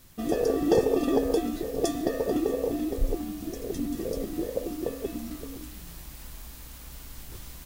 Having a 1 1/2" hard plastic Bocce ball (a wonderful Italian yard game) nearby, I thought I'd try tossing it into the bowl, held in the air horizontally by 3 wires, recording it's rolling around. This worked quite well.
When I come up with a better securing for the bowl in the air, I'll try it again with a greater throwing force as well hopefully with some marbles.